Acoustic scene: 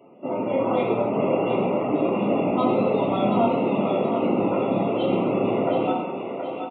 subway